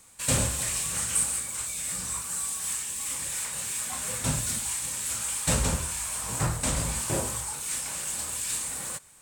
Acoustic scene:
kitchen